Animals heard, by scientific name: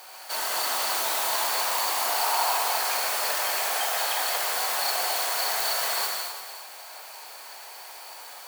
Gryllus campestris